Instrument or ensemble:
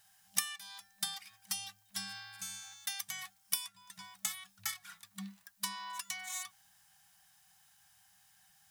acoustic guitar